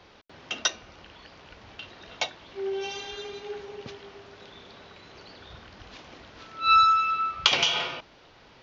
Gate closing
Someone opening a squeaky metal cattle gate and letting it fall shut. A small brook can be heard in the background. Unedited field recording with a Panasonic Lumix camera.